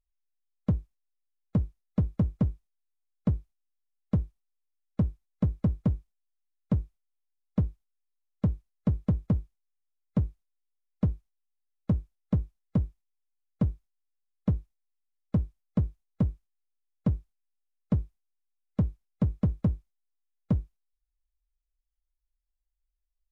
AcidMachine Beat Tempo 70
A basic beat using AcidMachine Beta online. Tempo 70.
an interest kick pattern
pattern, 70-bpm, acid, drum, beat, kick